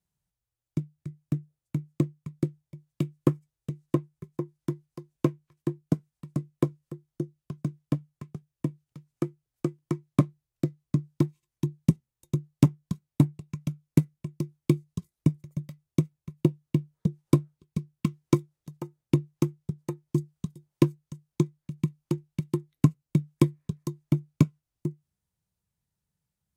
bongo thing short
short sample of a bongo like device sounds with various drum patterns
bongos, rhythm, percussion, drum